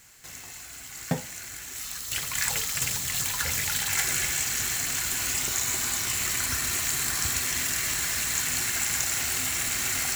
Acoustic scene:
kitchen